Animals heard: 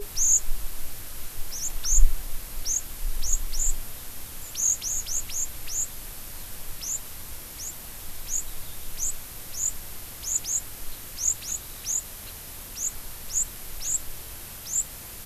Gray-crowned Rosy-Finch, White-crowned Sparrow